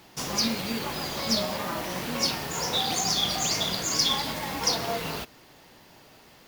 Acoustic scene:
park